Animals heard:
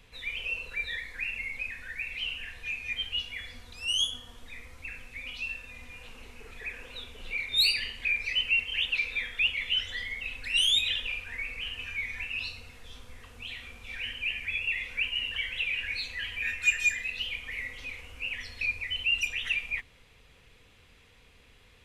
Iiwi, Red-billed Leiothrix